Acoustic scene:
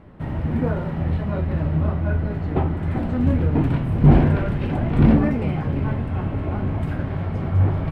bus